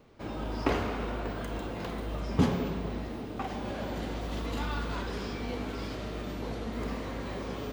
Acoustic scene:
cafe